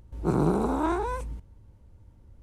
a cat growling
angry, cat, growl